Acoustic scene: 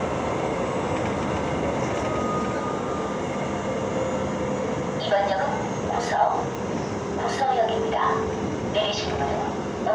subway